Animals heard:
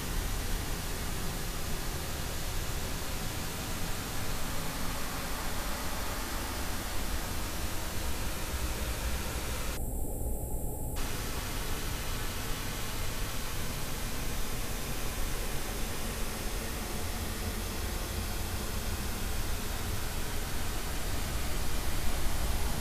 Black-throated Green Warbler, Blue-headed Vireo, Ovenbird